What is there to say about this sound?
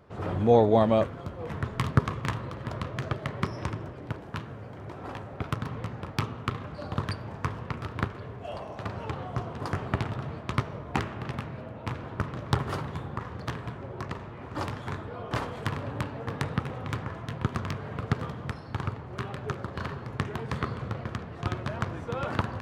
BASKETBALL WARMUPS 2A
Team warms up in gym with small crowd. Sennheiser shotgun, Tascam 60d.